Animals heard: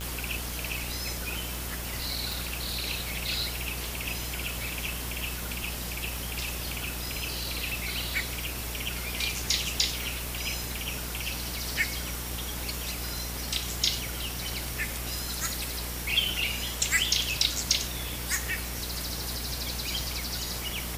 Common Bulbul, Gray-backed Camaroptera, Yellow-breasted Apalis